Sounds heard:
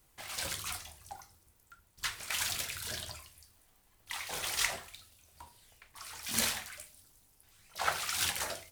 bathtub (filling or washing), water, liquid, domestic sounds and home sounds